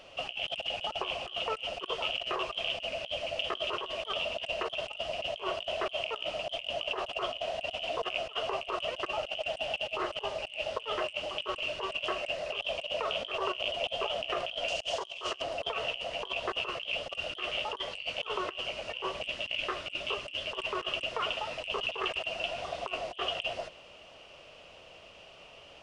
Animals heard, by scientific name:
Boana faber, Leptodactylus latrans, Rhinella icterica, Sphaenorhynchus surdus